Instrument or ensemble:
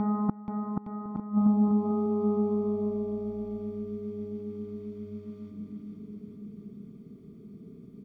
dan tranh